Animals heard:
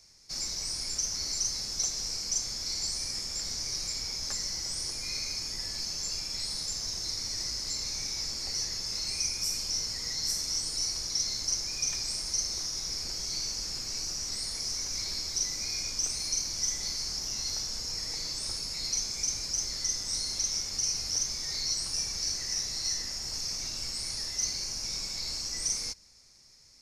Black-faced Antthrush, Dusky-throated Antshrike, Ruddy Quail-Dove, Spot-winged Antshrike